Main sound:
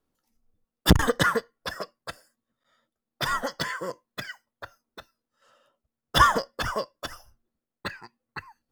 cough